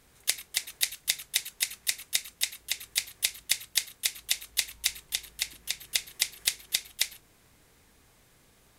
CLICK RHYTHM 09
A set of rhythms created using kitchen implements. They are all unprocessed, and some are more regular than other. I made these as the raw material for a video soundtrack and thought other people might find them useful too.
improvised, beats, rhythmic, clicks